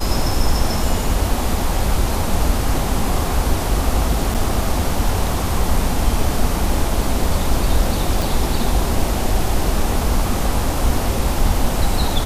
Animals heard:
Ovenbird, Winter Wren